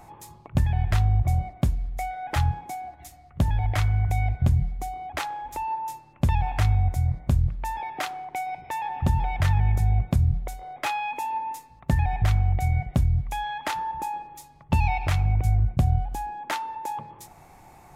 A blingy hip hop beat with drums, base and guitar.